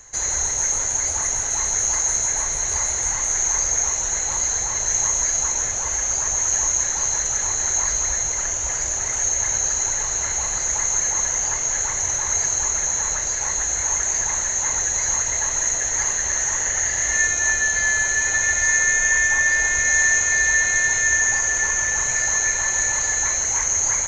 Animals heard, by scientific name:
Leptodactylus notoaktites